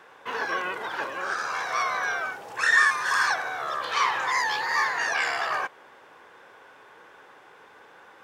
This was recorded between 05:00 and 05:30 on the 6th August, 2018. The main birds that can be heard are black-headed gulls, with greylag geese. Other species include woodpigeons and Egyptian geese.
The recording was made with a Sennheiser K6/ME66 attached to a Zoom H5. The volume has not been altered (apart from some fades) and several recordings were put together. These were added in the order they were recorded. No noise reduction. Editing was completed using Audacity.